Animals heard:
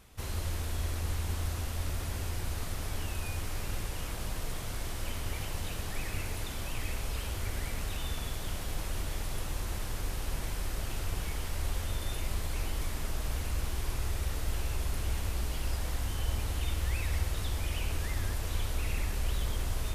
Black-headed Grosbeak